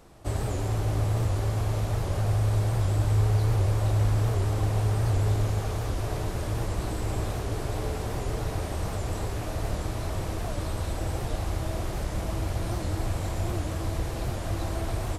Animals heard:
Black-capped Chickadee